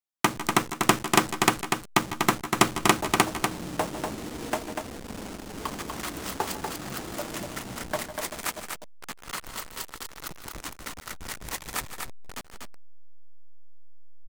Sonic Postcard SPS Isolde
Belgium, Postcard